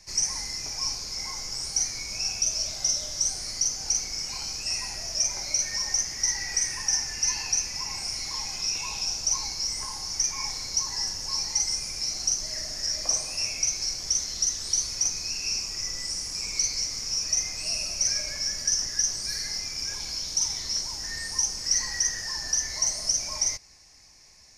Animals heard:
Black-faced Antthrush, Black-tailed Trogon, Dusky-capped Greenlet, Hauxwell's Thrush, Paradise Tanager, Plumbeous Pigeon, Red-necked Woodpecker, Spot-winged Antshrike, Wing-barred Piprites